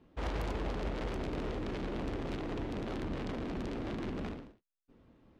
Turbojet engine afterburner.
afterburner, fighter, plane, turbojet, airplane, jet, aircraft, engine